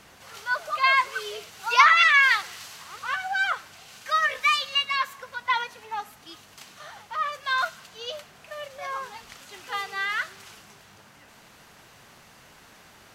08092014 Torzym playing children
Fieldrecording made during field pilot reseach (Moving modernization
project conducted in the Department of Ethnology and Cultural
Anthropology at Adam Mickiewicz University in Poznan by Agata Stanisz and Waldemar Kuligowski). Playing children in the center of Torzym - on Warszawska St. (Lubusz). Recordist: Robert Rydzewski, editor: Agata Stanisz. Recoder: zoom h4n + shotgun
children, fieldrecording, lubusz, playing, poland, street, torzym